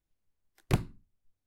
Book Drop - 2
Dropping a book